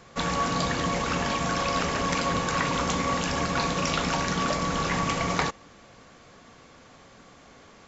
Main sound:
pump